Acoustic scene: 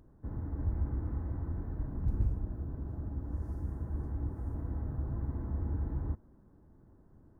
car